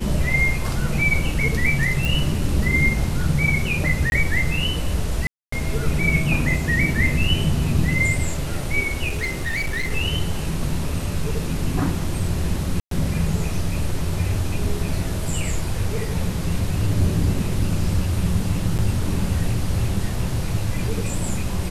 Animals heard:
Yellow-backed Oriole